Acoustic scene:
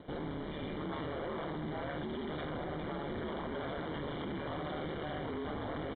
crowded indoor